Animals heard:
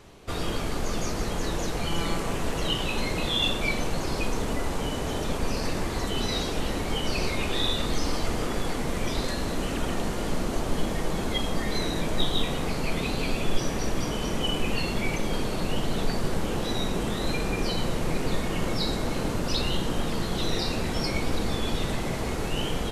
Apapane, Iiwi